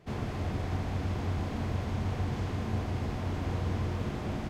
Recordings made while waiting for the Washington State Ferry and at various locations on board.